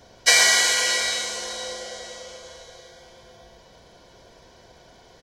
CrashVAR2MS4
1-shot, crash, crash-cymbal, DD2012, drums, stereo